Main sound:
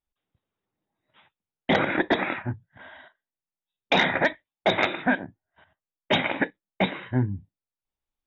cough